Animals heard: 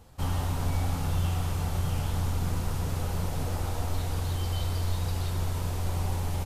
Hermit Thrush, Ovenbird, Scarlet Tanager